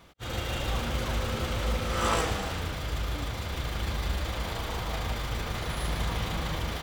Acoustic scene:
street